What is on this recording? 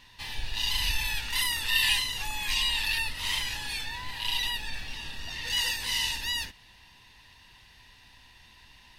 Perth Black Cockatoos at Dusk
This is a snippet of Perth's majestic bird life. The birds that feature in this recording are Black Cockatoos, and it was taken at the Kensington Bushland Reserve at dusk. These birds are tribal, have incredible energy, and are extremely communicative, and hearing them squawk is one of my favourite parts of living here.
australia, bird, birds, birdsong, cockatoo, field-recording, forest, nature, perth, summer, western-australia